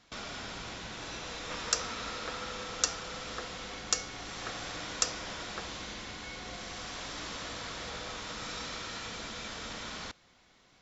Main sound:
valve